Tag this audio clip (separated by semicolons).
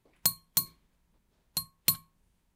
break; Glass; shatter